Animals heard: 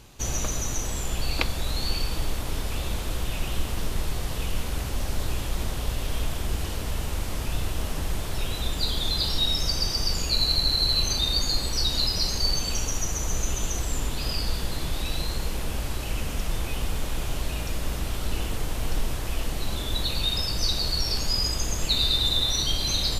Eastern Wood pewee, Red-eyed Vireo, Winter Wren